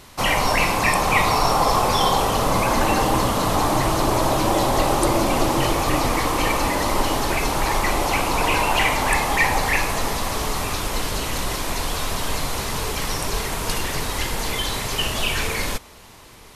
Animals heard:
Yellow-whiskered Greenbul